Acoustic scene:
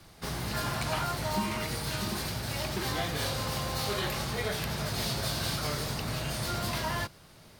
restaurant